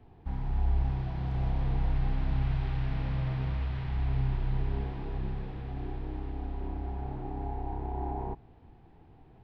archi soundscape doom2
Created using lots of reverb (Arts Acoustic Reverb) and heavy distortion (various DaevlMakr plugins). The source signal is a synth pad of some type.